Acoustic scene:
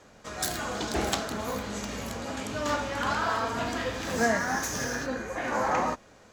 cafe